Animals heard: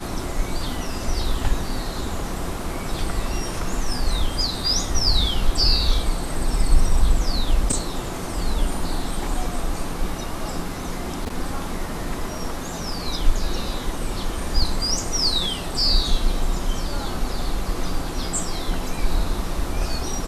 Rufous-collared Sparrow, Yellow-faced Grassquit